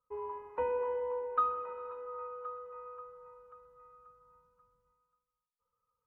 Mellow piano phrase, part of Piano moods pack.